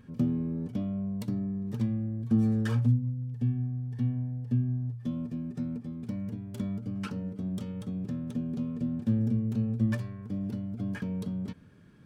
Savarez-ESaite
This lowest E string (bass string) by Savarez (set for 15$) sounds quite smooth and yet full on a 59 cm (3/4) spanish guitar by LaMancha.
clean, string, nylon-guitar, single-notes, nylon, acoustic, spanish-guitar, guitar